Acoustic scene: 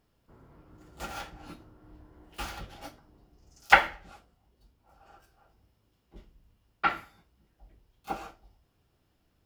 kitchen